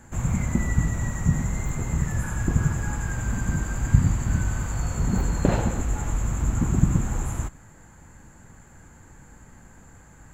This is a recording I took in my back yard on the 4th of July 2014. There are the sounds of crickets as neighborhood fireworks being set off faintly in the background sounding almost like a war zone. The house is off a busy street, so there is also some traffic sounds. Neighborhood dogs bark at the fireworks faintly in the background.